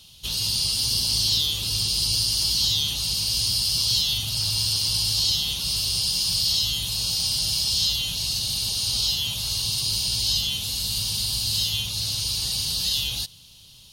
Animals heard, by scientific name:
Neotibicen pruinosus